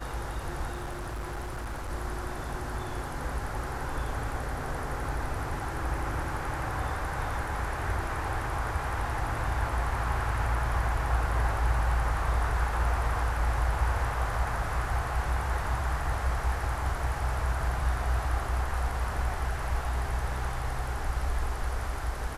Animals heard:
Blue Jay